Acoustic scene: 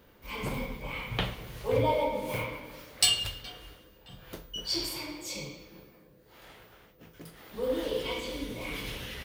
elevator